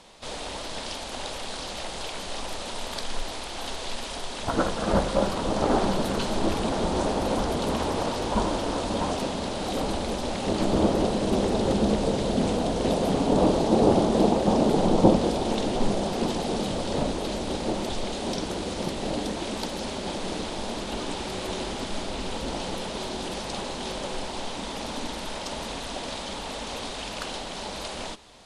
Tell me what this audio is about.
AMBIENT - Rain - Soft Thunder (LOOP)
long loop of muffled Rainfall next to a house, deep rumbling and crackling thunder rolls across the sky.
Rain can be heard splattering on ashphalt and on tree leaves, as well as dripping from a drainpipe.
Somewhat muffled.
crackle, deep, drainpipe, field-recording, muffled, nature, outdoors, rain, rainfall, rumble, shower, sprinkle, weather